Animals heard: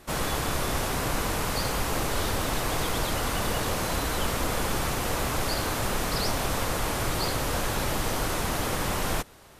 Dusky Flycatcher, Mountain Chickadee